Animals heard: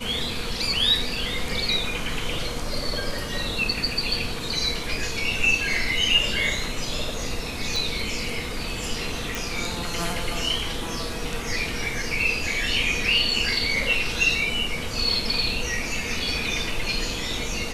Apapane, Hawaii Akepa, Iiwi, Red-billed Leiothrix